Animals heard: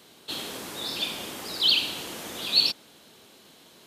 Red-eyed Vireo